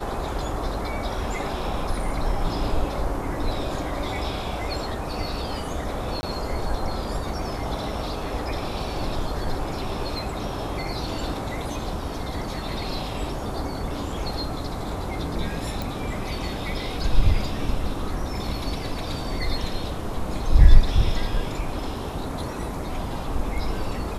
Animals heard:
Red-winged Blackbird, unidentified bird